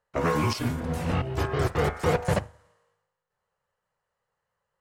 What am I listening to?
Another wee transformer sound
machine, Transformer, design, abstract, electric, robot, future, sfx